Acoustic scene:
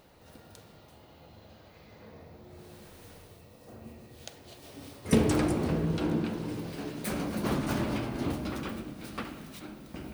elevator